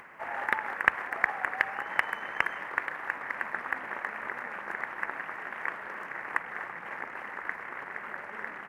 applauses theatre woo woohoo hooligan
Different applauses for different movies and conferences
applause, hooligan, theatre, woo, woohoo